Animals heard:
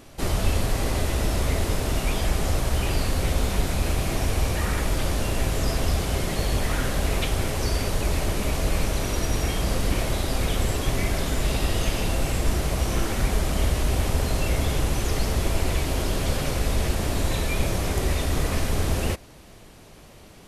Song Sparrow, unidentified bird